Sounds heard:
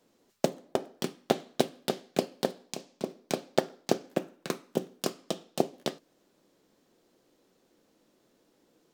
run